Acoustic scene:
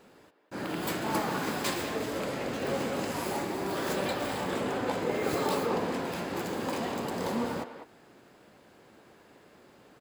crowded indoor